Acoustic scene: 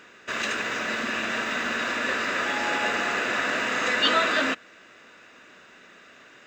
bus